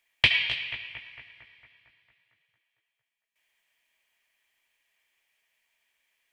BATTERIE PACK 2 - Dubby stick delays
BATTERIE 02 PACK is a series of mainly industrial heavily processed beats and metallic noises created from sounds edited within Native Instruments Batterie 3 within Cubase 5. The name of each file in the package is a description of the sound character.